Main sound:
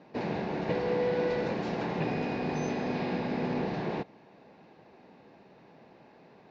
slide rail